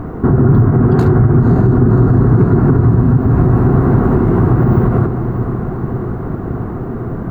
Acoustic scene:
car